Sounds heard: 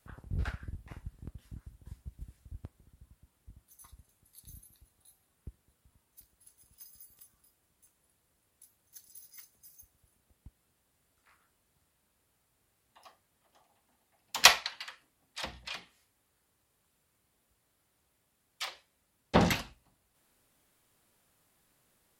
door open close, footsteps, keychain